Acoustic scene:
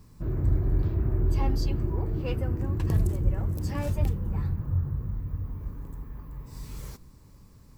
car